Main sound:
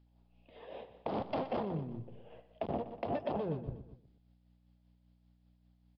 cough